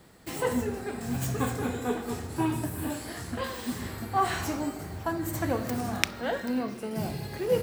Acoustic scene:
cafe